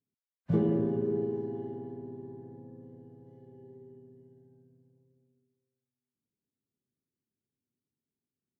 horror-effects hit suspense metal impact metallic percussion